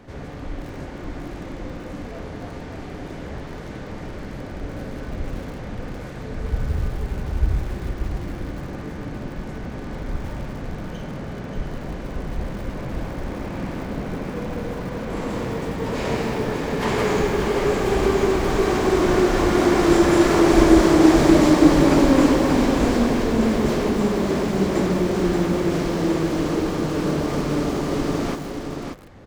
Moscow down to the subway
Moscow, going under[ground], 17-Aug-2009
metro, moscow, subway